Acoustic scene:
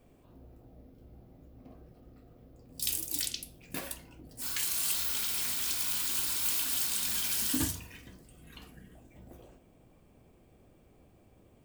restroom